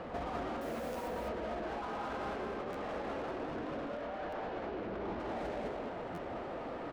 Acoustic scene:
crowded indoor